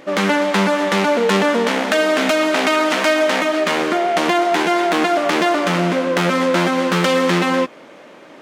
Alesis Andromeda A6 - Pure and perfect sound. This one DEEP HOUSE melody loop was created by this powerful synthesizer.
This is for Your HITS!
Cheers!
ANALOG, SYNTH, 2015, FREE, Andromeda, HIT, DEEP